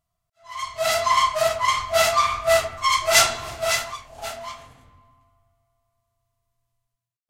Squeaking Metal Closet Door in Basement 2
Opening and closing a metallic closet to make a painfully squeaking sound. Recorded in stereo with Zoom H4 and Rode NT4.
metal, room, door, terror, squeaky, open, metallic, gate, squeaking, aching, squeeking, horror, squeaks, closing, painful, iron, portal, basement, opening, close